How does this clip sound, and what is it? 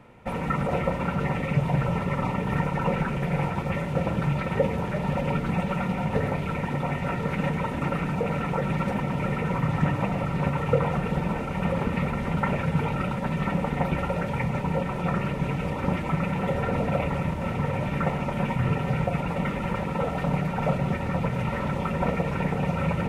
water pump sewer water stream
Water pump goes to a sewage system that is audible moving a lot of water.
sewer, stream, water, waterpump